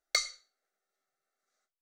Sticks of God 023
drum, drumkit, god, real, stick